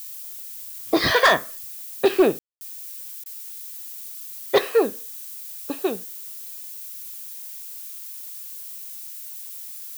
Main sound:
sneeze